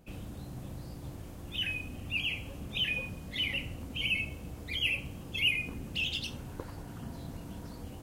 ROBIN SONG
These are two separate recordings with my Yamaha Pocketrak of a single robin and you can hear the other robin answering in the distance. Though I like to watch robins pull worms from the ground and love their song, they also have a bad habit of sitting on my truck mirrors and crapping on my truck doors.
Day, In, Late, Robin, Singing, Spring, Sunny, Tree